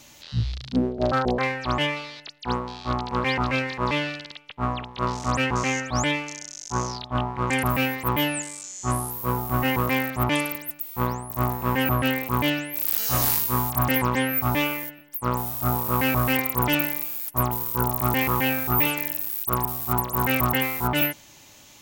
Freehand Or tracked by a 505 one or the other
2, lead